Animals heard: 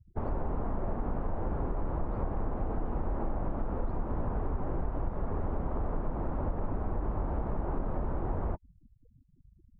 Hawaii Amakihi, House Finch